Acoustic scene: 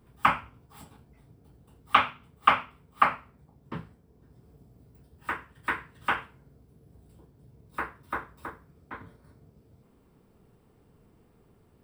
kitchen